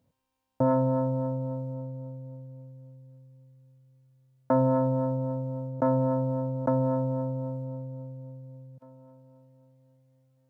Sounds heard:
keyboard (musical), musical instrument, music